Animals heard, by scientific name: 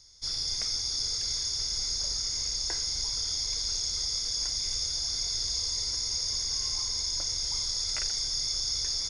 Dendropsophus cruzi